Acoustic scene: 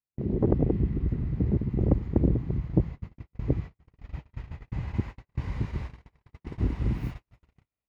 residential area